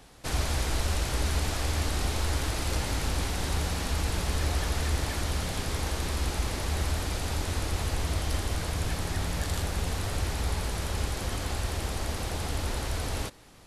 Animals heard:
American Robin